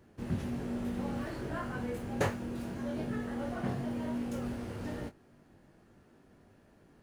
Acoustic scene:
cafe